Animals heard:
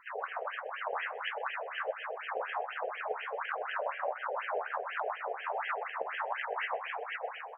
Hermit Thrush